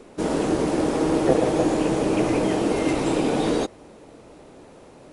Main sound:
bird chirp